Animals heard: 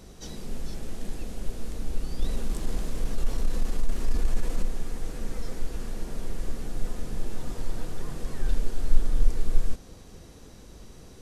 Hawaii Amakihi